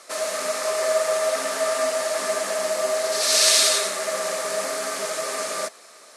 Ambient Foley - Garage Like
Ambient foley, recorded myself playing the piano on an old 80s cassette recorder... stretched it and ran it through a convolution reverb.
This is the result, almost sounds like the intro to a Burial track.
Would work great in ambient music.
ambient, burial, foley, garage, pad